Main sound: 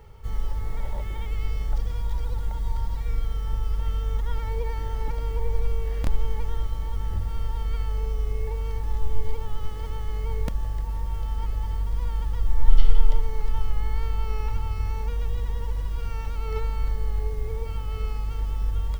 mosquito